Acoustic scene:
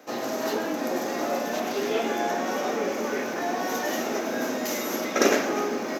crowded indoor